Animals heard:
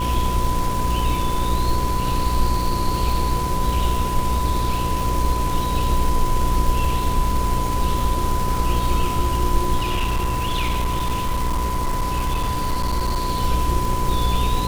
Eastern Wood pewee, Pine Warbler, Red-eyed Vireo, Scarlet Tanager